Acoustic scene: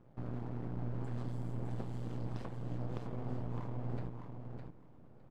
elevator